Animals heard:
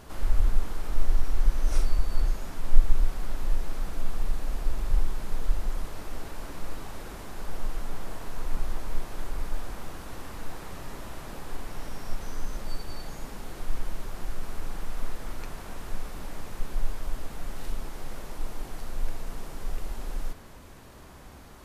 Black-throated Green Warbler